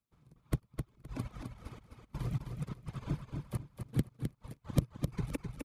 Evaporator tank in a chemical Plant
The liquid product hits against the inner walls of the evaporator tank. There are about 21,000 cubic meters per hour! Recorded with a H4n and wind filter
evaporator, h4n